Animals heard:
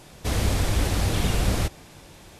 Red-eyed Vireo